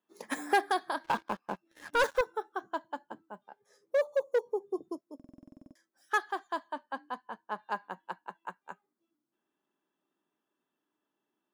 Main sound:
laughter